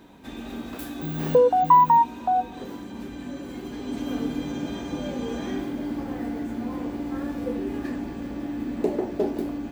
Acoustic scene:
cafe